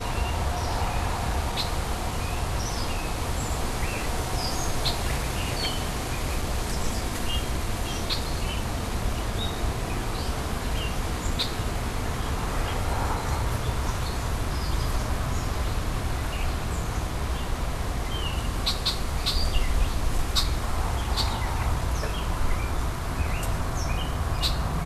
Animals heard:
Gray Catbird, Red-winged Blackbird